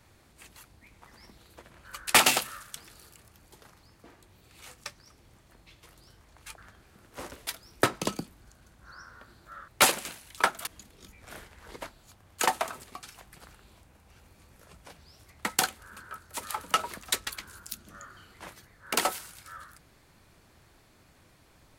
Stacking Wood - light wood.